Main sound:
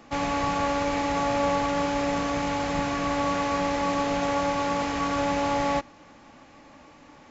fan